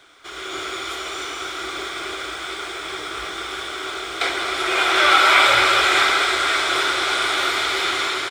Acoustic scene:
subway